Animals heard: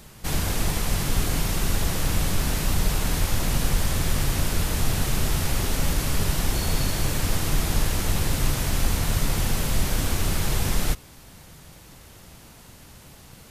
Black-throated Green Warbler